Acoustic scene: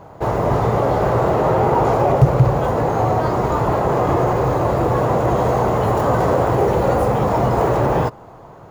restaurant